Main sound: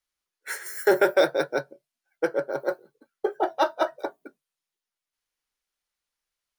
laughter